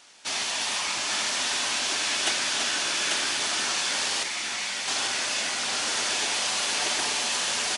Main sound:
vacuum cleaner